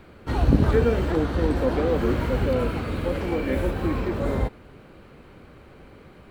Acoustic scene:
residential area